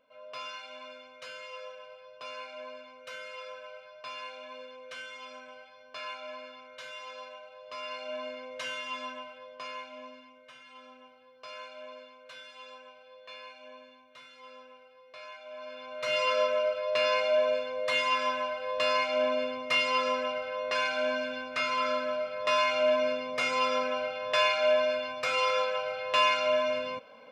church bell 1
Mono recording of church bell in Lumbarda, Croatia. Recorded with DPA-4017 -> SQN-IVs -> Edirol R-44.